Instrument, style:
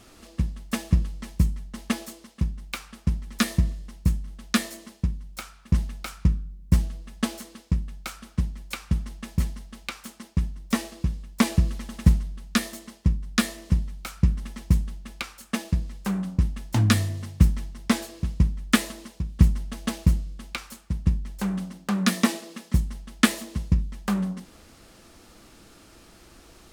drum kit, rock